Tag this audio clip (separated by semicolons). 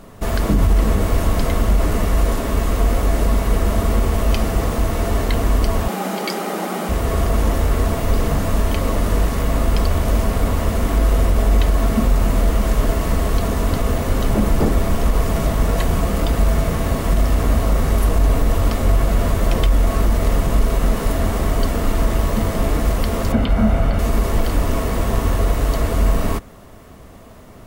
Node; Path; Wireless; Optical; Trail; Battery; Wimax; Band; Xatamine; Atmospheric; Reluctor; Jitter; Wifi; Beam; T1xorT2; Dual; Lens; Synchronous; Iso; Channel; NOx; Fraser; SOx; c; Actroid; T2; COx